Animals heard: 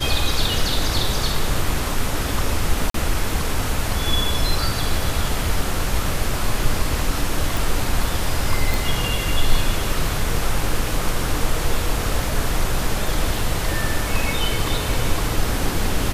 Hermit Thrush, Ovenbird